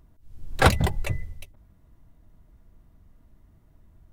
unlock car with beep
unlocking car with a BEEP